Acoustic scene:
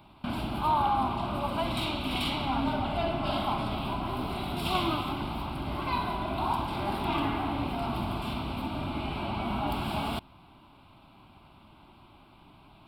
crowded indoor